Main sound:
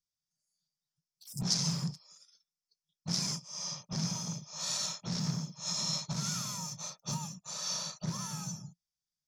throat clearing